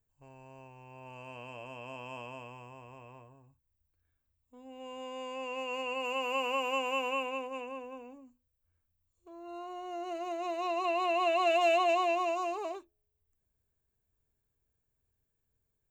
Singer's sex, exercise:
male, long tones